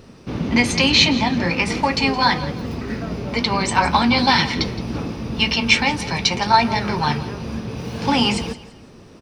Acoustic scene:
subway